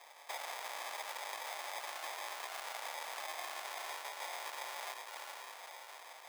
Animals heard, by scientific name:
Quesada gigas